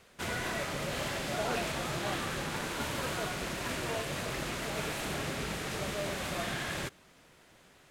15 ambient swimming pool
Sounds from swimming pool
CZ, Czech, Panska, Pool